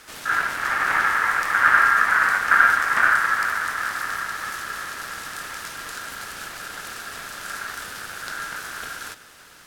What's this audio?
Sudden thunder during a tropical storm. Recorded in Kuala Lumpur, Malaysia, with a Zoom H6.